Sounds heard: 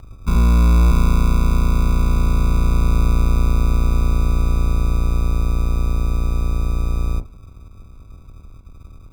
bass guitar, guitar, plucked string instrument, musical instrument, music